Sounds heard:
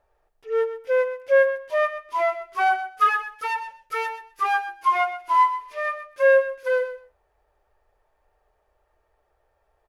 wind instrument and woodwind instrument, musical instrument, music